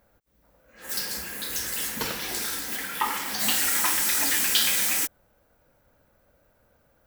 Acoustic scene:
restroom